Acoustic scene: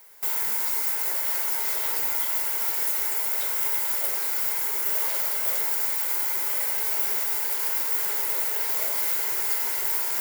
restroom